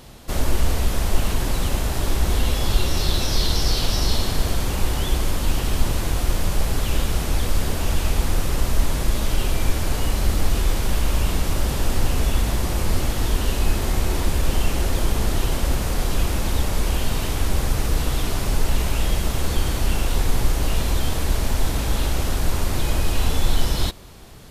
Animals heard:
Hermit Thrush, Ovenbird, Red-eyed Vireo